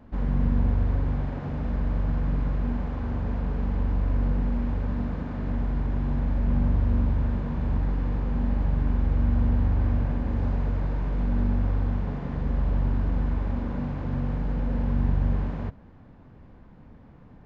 Metal Fan
Microwave with FX Chain
wind, soundscape, Metal, field-recording